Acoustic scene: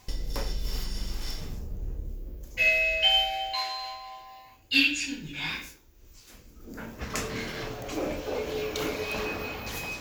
elevator